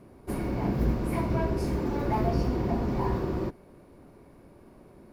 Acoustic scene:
subway